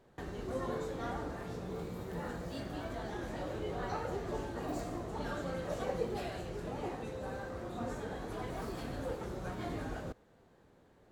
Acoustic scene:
crowded indoor